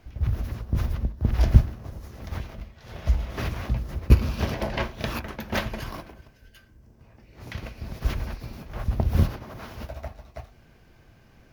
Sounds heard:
footsteps, keyboard typing, window open close